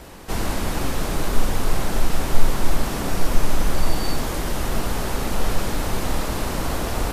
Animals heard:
Black-throated Green Warbler